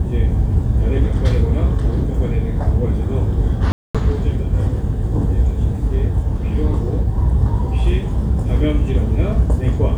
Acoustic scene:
crowded indoor